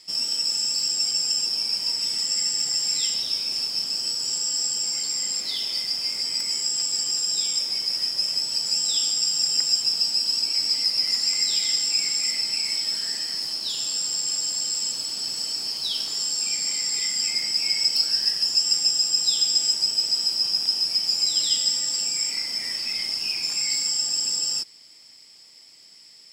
Tropical Forrest Ambient
A field recording of the tropical forrest in Minca, Colombia, recorded on July 2020 with Dictaphone on an iPhone 5.
SF Sounds Fiction
de, Nature, Nevada, Colombia, jungle, tropical, insects, Santa, Sierra, Marta, Minca